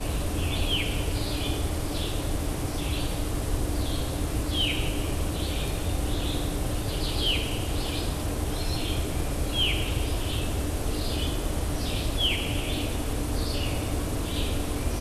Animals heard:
Red-eyed Vireo, Veery